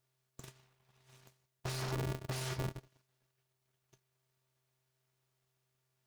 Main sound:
cough